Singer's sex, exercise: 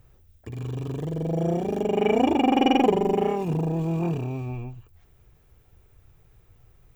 male, arpeggios